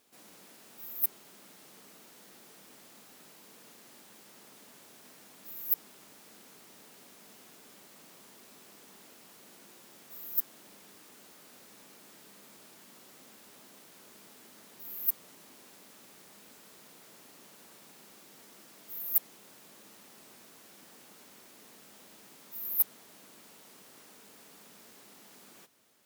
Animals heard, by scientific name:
Poecilimon pseudornatus